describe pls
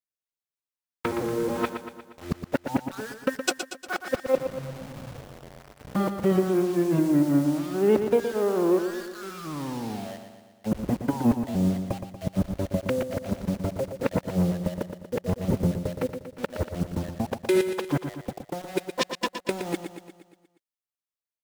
A wacom-tablet live improvisation of a spectral-analysis of a piano recording